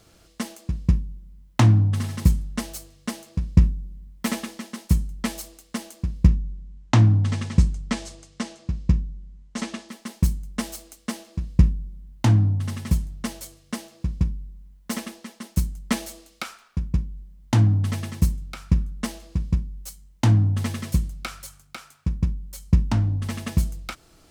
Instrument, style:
drum kit, rock